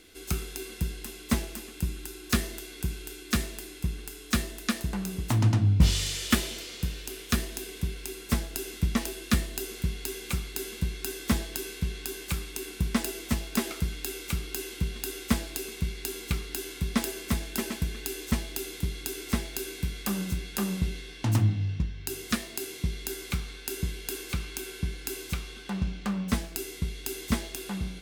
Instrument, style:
drum kit, dance